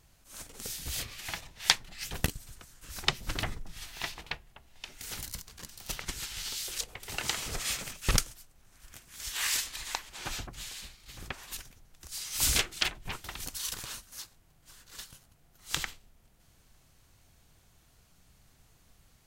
Leafing through papers
Leafing through some papers.